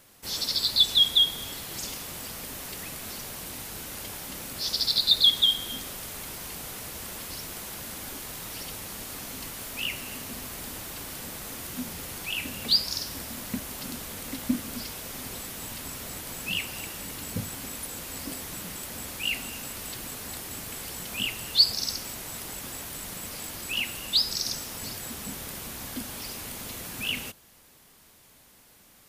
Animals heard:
Red-backed Scrub-Robin